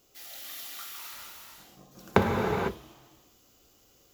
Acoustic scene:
kitchen